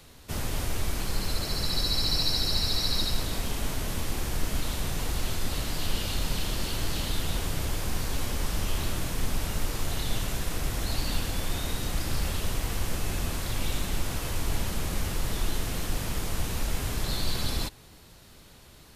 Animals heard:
Eastern Wood pewee, Ovenbird, Pine Warbler, Red-eyed Vireo